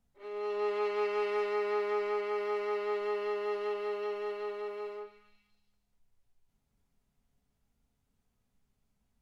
violin arco vib G#2
violin arco vibrato
violin, arco